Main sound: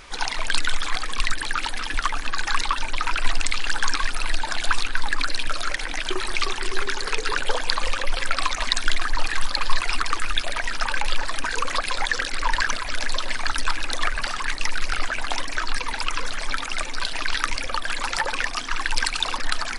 stream or river